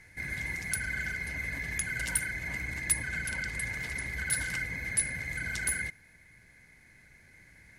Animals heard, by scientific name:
Oecanthus rileyi